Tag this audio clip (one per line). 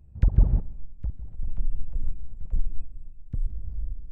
alien
bwah
design
laser
pop